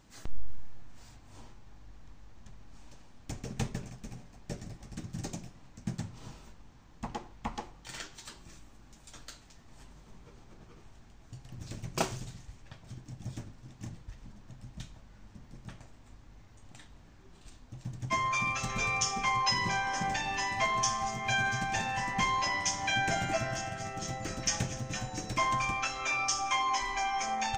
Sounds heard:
keyboard typing, phone ringing